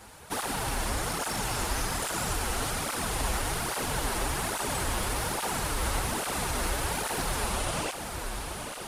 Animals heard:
Blackburnian Warbler